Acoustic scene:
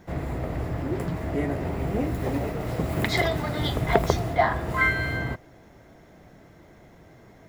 subway